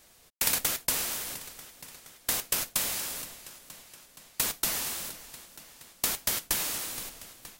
drum-like rhythm created from noise